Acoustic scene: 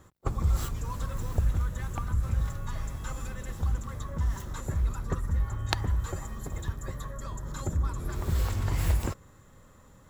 car